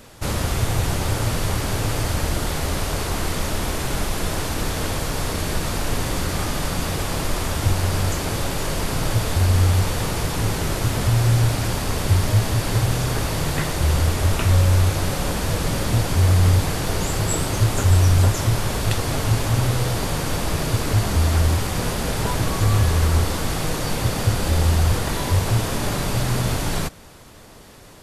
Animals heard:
Chestnut-capped Brushfinch